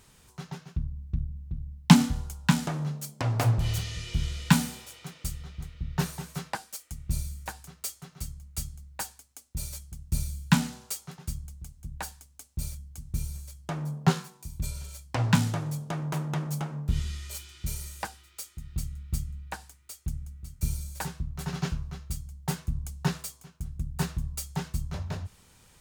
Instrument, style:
drum kit, funk